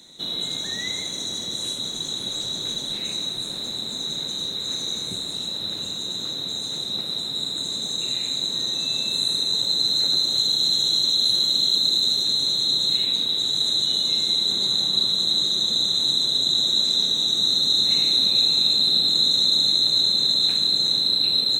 An ambient field recording from the cloud forest near Monteverde Costa Rica.
Recorded with a pair of AT4021 mics into a modified Marantz PMD661 and edited with Reason.